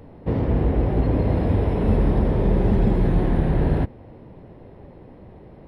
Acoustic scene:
street